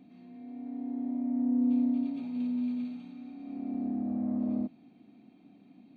This is just a simple guitar-meets-audiomulch type of experiment. I setup various chains of granulations and delays and just started playing the acoustic guitar through them. Hopefully you find some nice chords in here to cut up and play with.